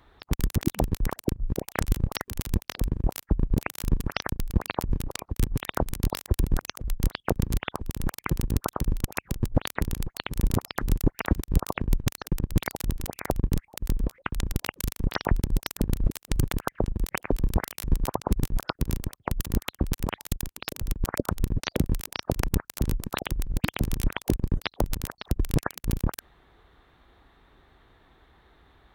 Boiling Liquid
Synthesized sound that reminds of boiling some kind of liquid.